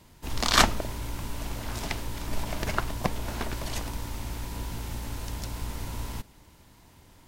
getting a pen out of bag
the sound of retrieving a pen from within a messenger bag that closes with velcro